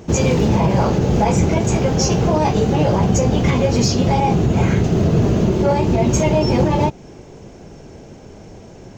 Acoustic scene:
subway